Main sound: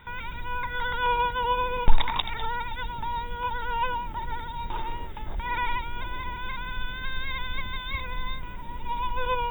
mosquito